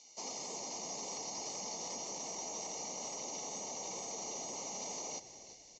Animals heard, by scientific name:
Cicadatra atra